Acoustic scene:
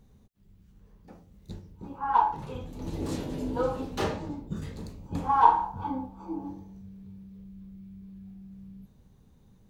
elevator